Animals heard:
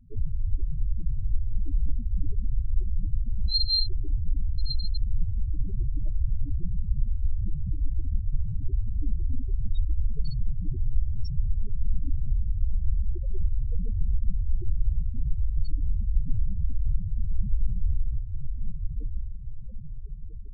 Black-throated Green Warbler, Ovenbird, Winter Wren